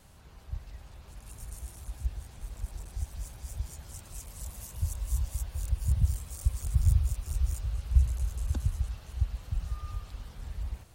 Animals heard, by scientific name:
Pseudochorthippus parallelus